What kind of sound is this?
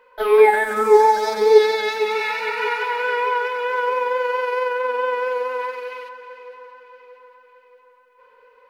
A mixture of a vocal cry and an oriental sounding string chord. Part of my Atmospheres and Soundscapes pack which consists of sounds, often cinematic in feel, designed for use in music projects or as backgrounds intros and soundscapes for film and games.
rhythmic, ambience, strings, electro, music, processed, atmosphere, oriental, synth